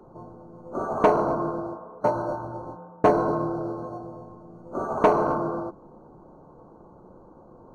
Anvil loop
Various loops from a range of office, factory and industrial machinery. Useful background SFX loops
machine, office, factory, plant, machinery, loop, sfx, industrial